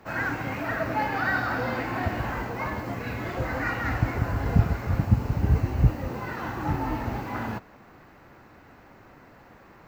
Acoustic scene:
park